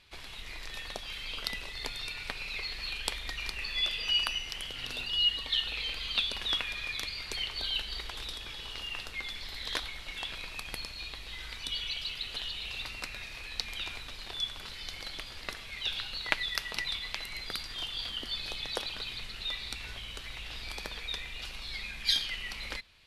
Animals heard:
Apapane, Hawaii Amakihi, Hawaii Creeper, Iiwi, Red-billed Leiothrix